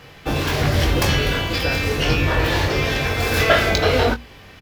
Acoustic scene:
restaurant